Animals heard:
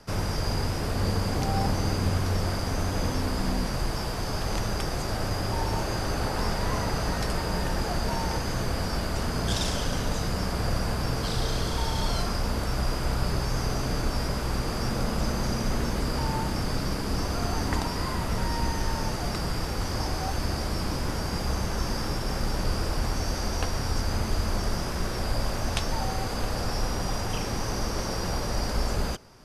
Boat-billed Flycatcher